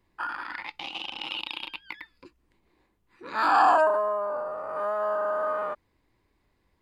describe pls
Various snarls, screeches howls, growls, ect.
animal, beast, creature, creepy, growl, horror, monster, roar, scary, snarl, terror